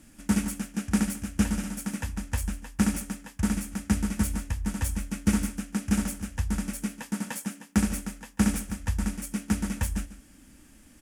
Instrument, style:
drum kit, latin